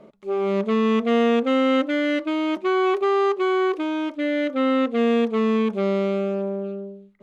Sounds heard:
wind instrument and woodwind instrument, musical instrument, music